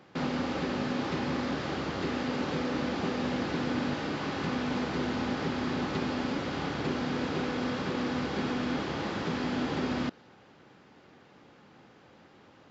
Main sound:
slide rail